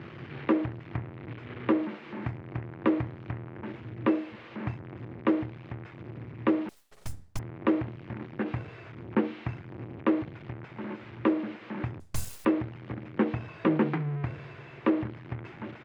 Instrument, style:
drum kit, funk